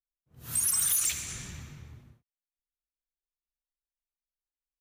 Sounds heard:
squeak